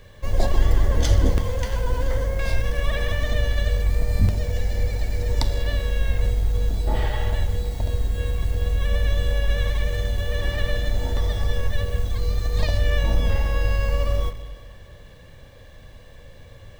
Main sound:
mosquito